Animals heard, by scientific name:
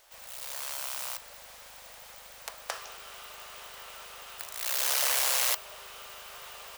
Saga hellenica